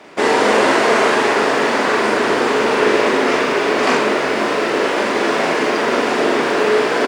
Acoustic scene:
street